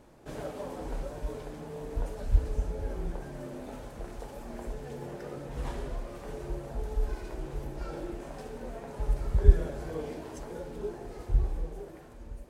Sounds of people in a small german town. Recorded out of a window- 37 seconds.